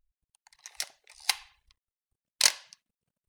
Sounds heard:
camera, mechanisms